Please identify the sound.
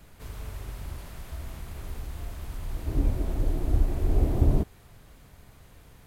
A song is playing on a neighbours radio, a severe rain is falling, a blackbird is singing and above all a thunder strikes and rolls. Recorded in the evening of the 8th of June 2007 in Amsterdam with an Edirol R09 in the hammock on my balcony.
field-recording, nature, noise, rain, street-noise, thunder